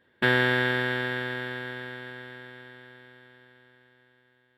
fdbck50xf49delay8ms
An 8 ms delay effect with strong feedback and applied to the sound of snapping ones fingers once.
Beware that the compressed preview sound renders a slight gargle which is not present in the original samples, that are clean.